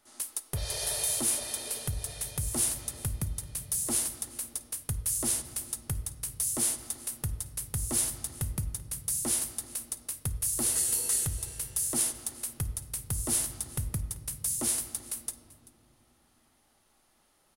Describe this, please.
Snarein2kickstepWHFullLOOP
179BPM, Bass, Beat, DnB, Dream, Drum, DrumAndBass, DrumNBass, dvizion, Fast, Heavy, Loop, Pad, Synth, Vocals